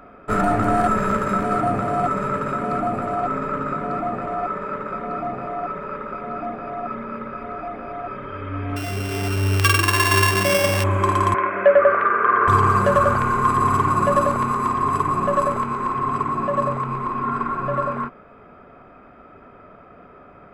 One in a small series of sounds that began as me making vocal sounds into a mic and making lots of layers and pitching and slowing and speeding the layers. In some of the sounds there are some glitchy rhythmic elements as well. Recorded with an AT2020 mic into an Apogee Duet and manipulated with Gleetchlab.
creepy, dark, echo, eerie, glitch, singing, spooky, vocal, voice